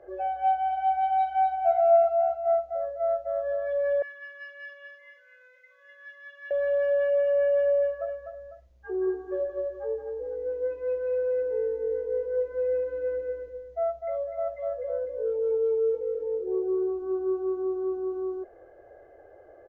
This is a brief recording of my native american flute using an echo enhancement.
native, melody, american, echo, flute